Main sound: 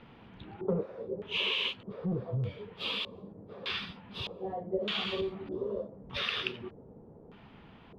sniff